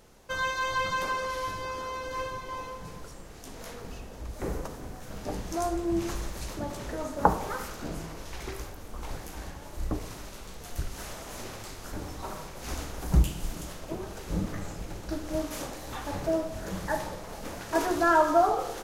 wdzydze church
"Ave Maria", played on the violin by a young student in an old wooden church in Wdzydze (Poland, Kashubia).
Registered on the TASCAM DR-100 with internal UNI microphones.
acoustic, church, DR-100, field-recording, Kashubia, music, Poland, TASCAM, Wdzydze